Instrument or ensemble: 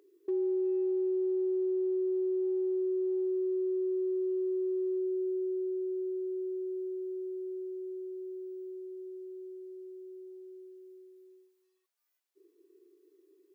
hand chimes